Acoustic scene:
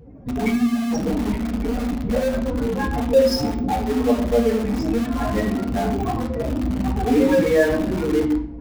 cafe